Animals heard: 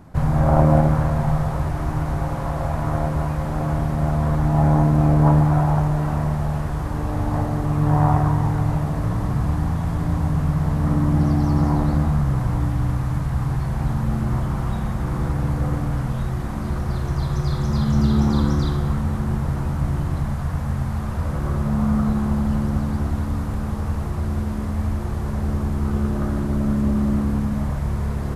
Ovenbird, Yellow Warbler